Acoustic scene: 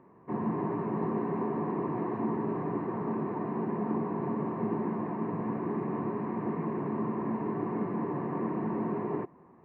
car